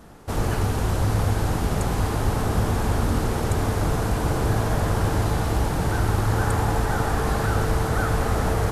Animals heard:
American Crow